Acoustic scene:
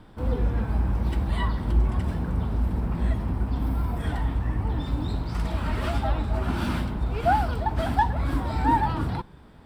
park